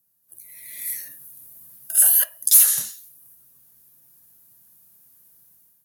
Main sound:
sneeze